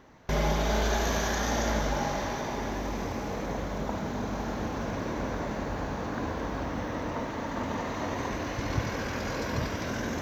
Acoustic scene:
street